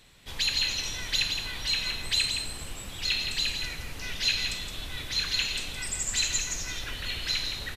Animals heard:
American Robin, Black-capped Chickadee, White-breasted Nuthatch